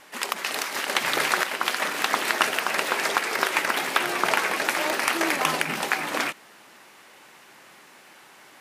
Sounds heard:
applause, crowd, human group actions